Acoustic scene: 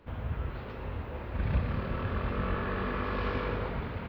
street